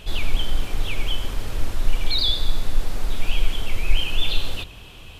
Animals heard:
American Robin, Blue-headed Vireo, Scarlet Tanager